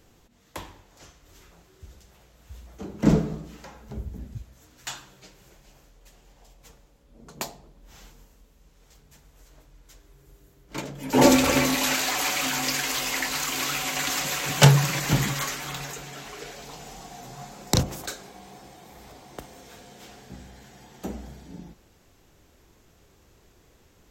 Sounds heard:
door open close, footsteps, light switch, toilet flushing